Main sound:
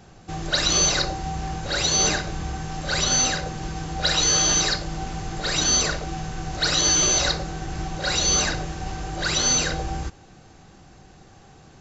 slide rail